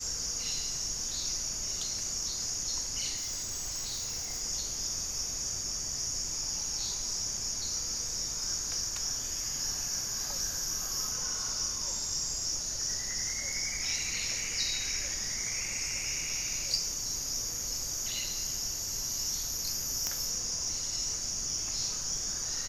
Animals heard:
Buff-breasted Wren, Hauxwell's Thrush, Mealy Parrot, Plumbeous Antbird